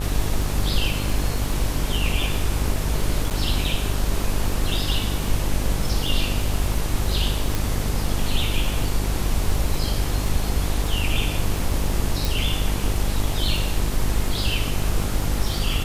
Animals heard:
Red-eyed Vireo